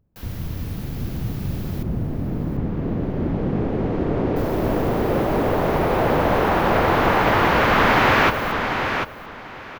Simple white noise sweep.
Whoosh, Riser, Sweep